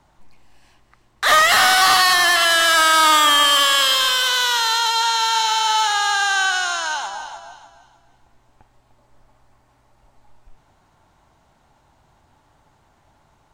moan9 ECHO
a base moan of a woman with echo for erie and horror effect
moan, haunted, erie, moaning, horror, woman